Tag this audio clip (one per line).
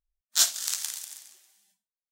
agaxly
cave
crumble
dirt
dust
gravel
litter
scatter